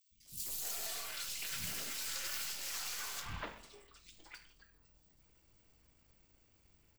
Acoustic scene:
kitchen